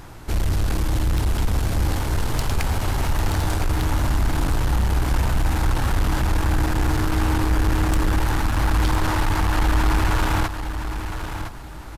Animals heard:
Hermit Thrush